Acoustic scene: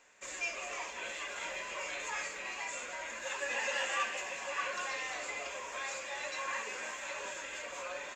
crowded indoor